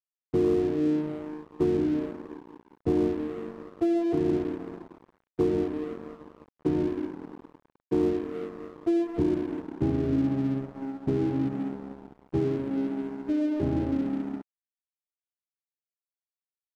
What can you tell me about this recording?
Piano (Resonance/Room)
A piano part completely played & synthesized by myself with the Poizone plugin. It got a large room, exciter and some stuff on it.
<95 Bpm